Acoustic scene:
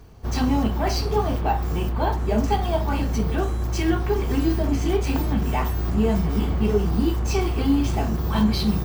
bus